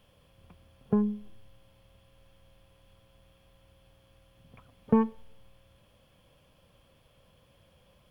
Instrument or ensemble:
electric guitar